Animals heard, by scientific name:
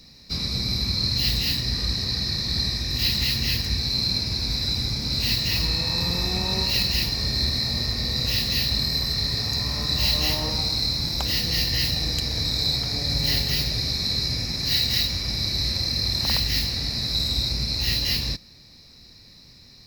Pterophylla camellifolia